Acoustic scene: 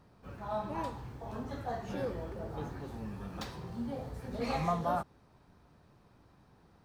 restaurant